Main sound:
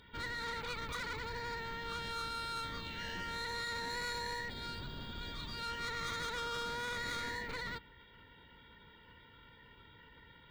mosquito